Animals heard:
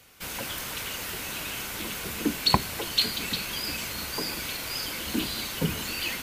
Little Bee-eater